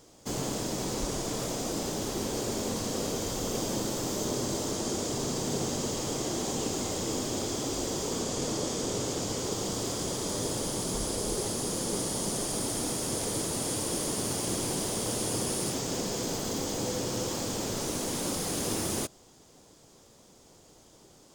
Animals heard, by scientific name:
Glaucopsaltria viridis